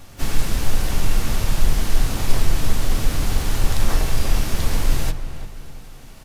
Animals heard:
Black-throated Green Warbler, Red-breasted Nuthatch